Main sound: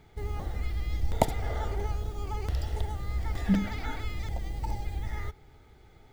mosquito